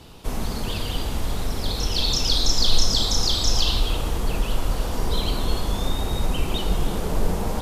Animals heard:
Eastern Wood pewee, Ovenbird, Red-eyed Vireo